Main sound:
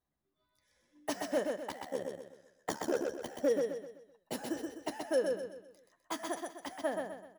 cough